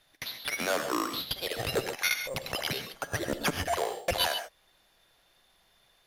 MIXED NUMBERS. one of a series of samples of a circuit bent Speak N Spell.